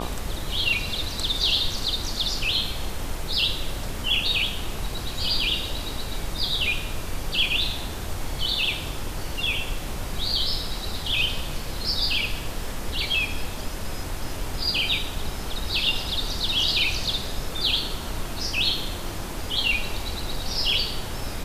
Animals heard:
Dark-eyed Junco, Ovenbird, Red-eyed Vireo